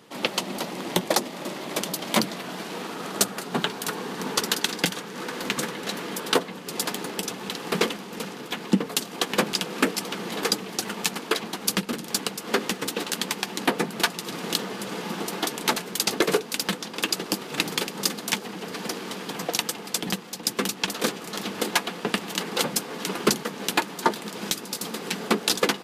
hail on car
hail falling on the car
car, hail, rain, storm, thunder, thunder-storm, weather, wind